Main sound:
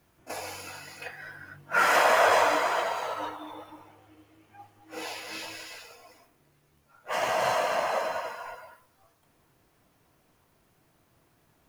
sigh